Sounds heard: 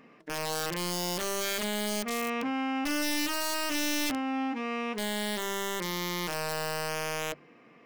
wind instrument and woodwind instrument, musical instrument, music